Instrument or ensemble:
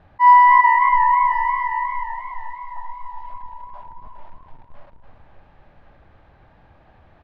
harpsichord